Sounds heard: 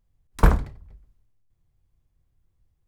slam, door, domestic sounds and home sounds